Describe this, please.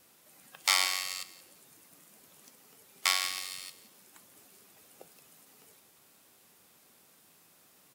Put a boing in your film. Recorded with iphone 4s.